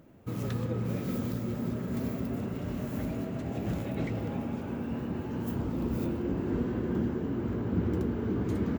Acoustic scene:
subway